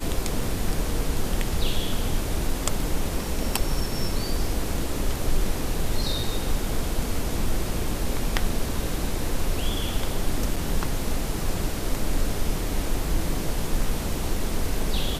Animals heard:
Black-throated Green Warbler, Blue-headed Vireo